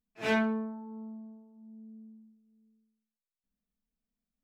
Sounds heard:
bowed string instrument, musical instrument, music